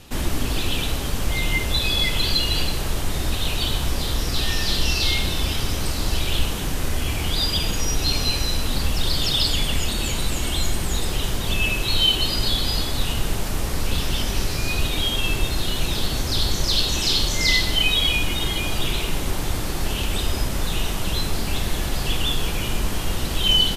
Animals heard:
Black-and-white Warbler, Chestnut-sided Warbler, Hermit Thrush, Mourning Warbler, Ovenbird, Red-eyed Vireo